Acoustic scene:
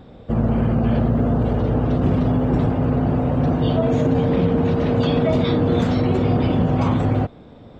bus